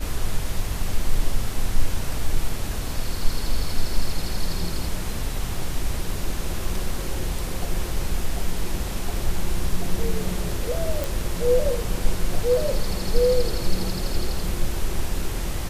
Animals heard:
Dark-eyed Junco, Mourning Dove